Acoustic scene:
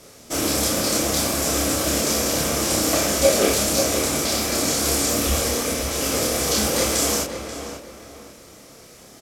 restroom